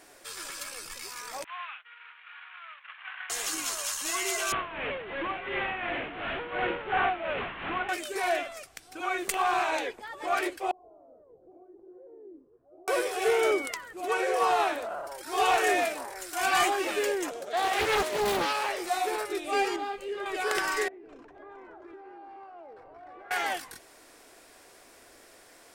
New Years, yelling, noisemakers, count down, distorted CEDARWOOD Lake Muskoka, 000101
New Years Eve countdown, outside, cold, small crowd (1999/2000). MiniDisc recorder with Sony ECM-DS70P.